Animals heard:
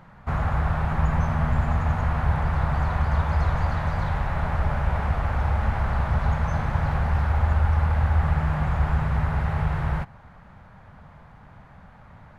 Black-capped Chickadee, Ovenbird